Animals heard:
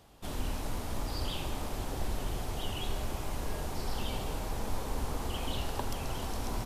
Red-eyed Vireo